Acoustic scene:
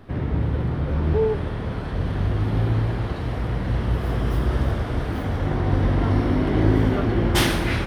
street